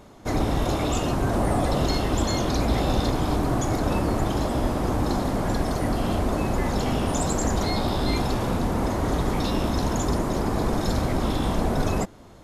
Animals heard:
Black-capped Chickadee, Downy Woodpecker, unidentified bird